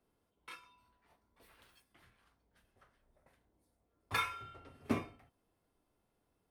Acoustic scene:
kitchen